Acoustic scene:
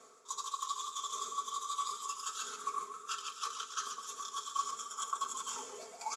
restroom